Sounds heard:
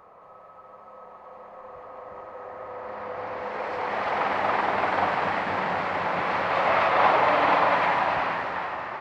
train, rail transport, vehicle